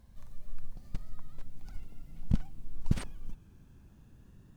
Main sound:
mosquito